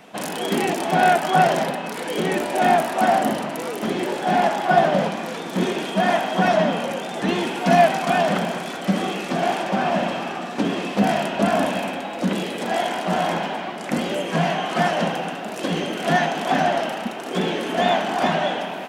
Crowd shouting "sí se puede" in downtown streets, huge reverb off skyscrapers. May Day immigrants rights demonstration in Chicago. Recorded with a mini-DV camcorder with an external Sennheiser MKE 300 directional electret condenser mic. Minimal processing: zero-aligned, normalized to -3.0 dB.
city, crowd, field-recording, human, political, voice